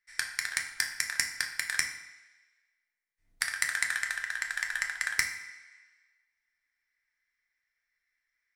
castanets wet
Samples of castanets, rolls, short grooves, etc. with added quality reverb
castanets, flamenco, percussion, roll, wood